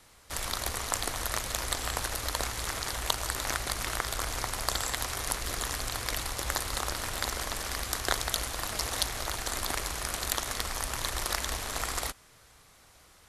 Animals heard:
Brown Creeper